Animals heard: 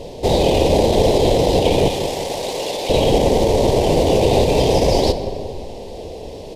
Chestnut-sided Warbler, Red-eyed Vireo